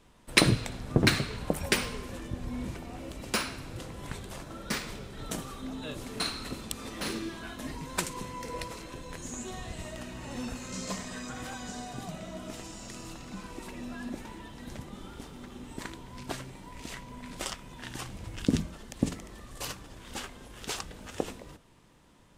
Walking through the streets of central Gothenburg to record urban sounds, I happen across a construction site. I walk past it and onwards to record footsteps on the pavement and eventually some light traffic and trams. Recorded with iAudio X5 internal mic.